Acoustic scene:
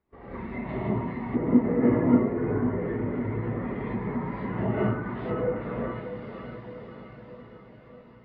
cafe